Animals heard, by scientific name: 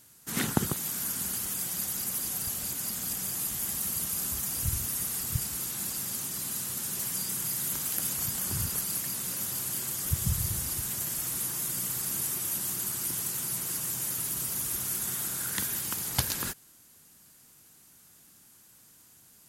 Gryllus campestris